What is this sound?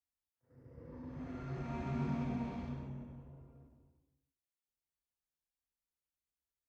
Once more, a plastic soda straw in a 32-oz. plastic soft drink cup being scraped up and down in the lid. I made several different recordings of me manipulating the straw for these monster sounds to get variety, so it won't sound like the same clip over and over. The lower sounds are pulling the straw out and the higher sounds are pushing the straw in. Recorded with a Logitech USB mic and run through Audacity with gverb and pitch changes. Some of the tracks (there are about 4 or 5) are also reversed.
horror, howl, monster, roar, scream